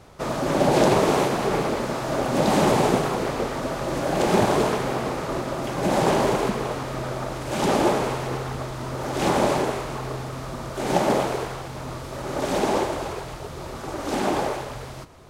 The sound of ripples and of a motorboat passing by. Recorded by me on a Tascam DR-05 in France in 2021.
bateau, boat, cote, engine, moteur, motor, motorboat, ripple, river, riviere, shore, vague, vaguelette, water, wave, wavelet, waves, yacht